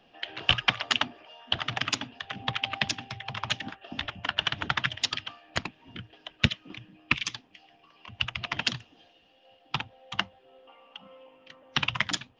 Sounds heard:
keyboard typing, phone ringing